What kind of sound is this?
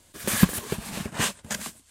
20 Cardboard Folding
cardboard, paper, box, foley, moving, scooting, handling,
box, moving, foley